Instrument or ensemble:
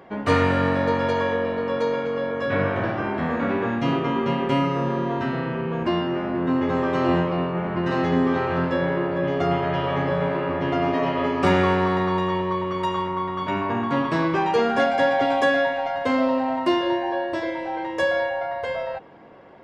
solo piano